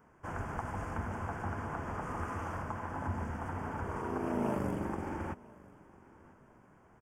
Driving in Streamwood IL with the windows down (05-04-2009)
An excerpt from some in-car driving recordings I made with the windows wound down. My starting point is geotagged. I first turn right out of Trail Ridge Court in Streamwood, IL, then wait to turn left at the intersection of Schaumburg Road and South Sutton Road. I then head north on IL Route 59. The car is a 1996 Chrysler LHS 3.5L V6 (note the recognizable sound of the creaky Chrysler transmission as I slow to a stop). My recording setup was two Audio Technica AT851A boundary mics, mounted upside down on the interior roof and facing out of the driver and passenger windows (with appropriate wind protection), running through a mixer into a Zoom H4.